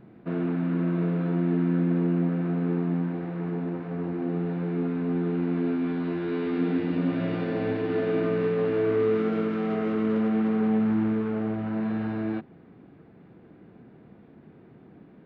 Guitar played with a violin bow. Recorded onto Logic Pro with a Focusrite Scarlett 2in2 interface.